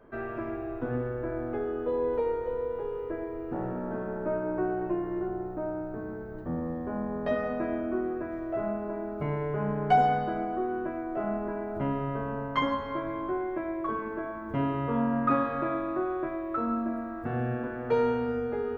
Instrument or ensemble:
solo piano